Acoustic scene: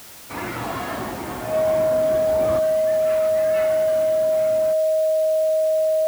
park